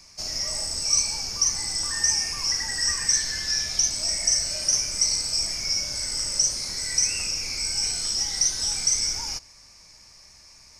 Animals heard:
Black-faced Antthrush, Black-tailed Trogon, Dusky-capped Greenlet, Dusky-throated Antshrike, Hauxwell's Thrush, Long-billed Woodcreeper, Paradise Tanager, Plumbeous Pigeon, Spot-winged Antshrike